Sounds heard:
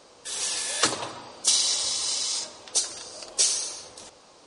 mechanisms